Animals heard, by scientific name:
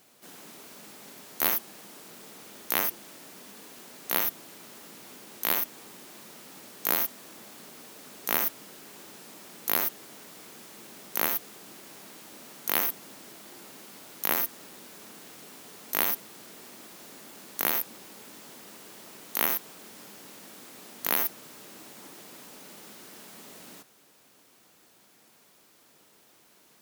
Isophya clara